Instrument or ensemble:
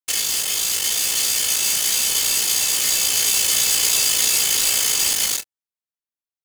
ratchet